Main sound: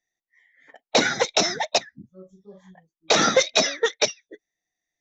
cough